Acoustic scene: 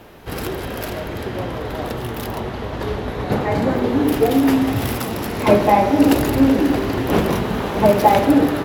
subway station